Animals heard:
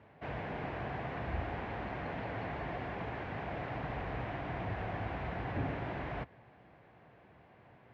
Hawaii Amakihi